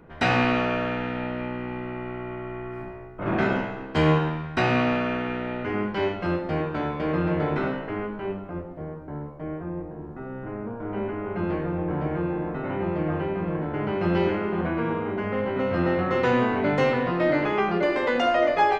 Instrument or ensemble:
solo piano